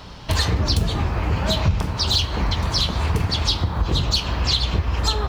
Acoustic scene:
park